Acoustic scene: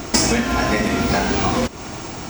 cafe